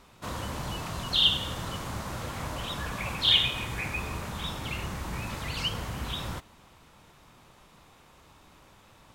Southdowns estate ambiance
Ambiance from Southdowns estate: Calls of birds, hadada in the distance, peacock leaves rustling in wind, dogs. Recorded with a zoom H6 recorder/ microphone on stereo. Recorded in South Africa Centurion Southdowns estate. This was recorded for my college sound assignment. Many of my sounds involve nature.